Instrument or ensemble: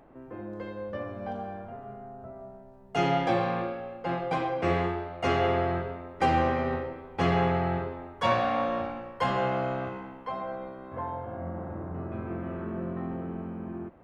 solo piano